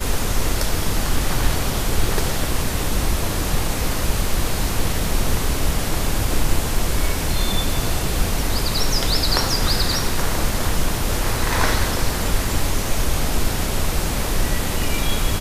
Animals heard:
Common Yellowthroat, Hermit Thrush